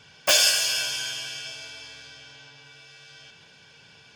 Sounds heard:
hi-hat, cymbal, percussion, musical instrument, music